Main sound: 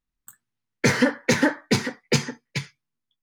cough